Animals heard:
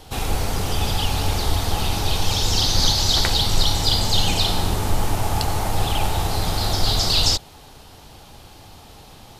Chestnut-sided Warbler, Ovenbird, Red-eyed Vireo